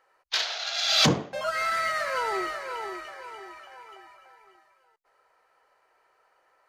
Love at first sight! Arrow hitting target plus anime 'wow'. Simple composite edit and level match.